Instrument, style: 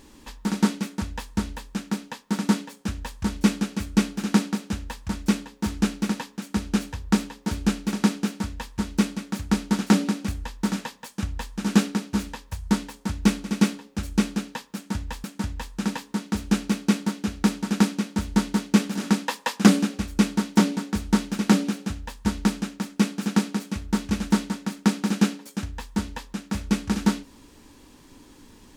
drum kit, latin